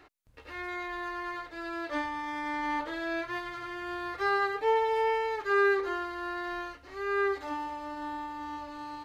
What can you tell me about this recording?
A little melody from violin on D string and reaching the A note.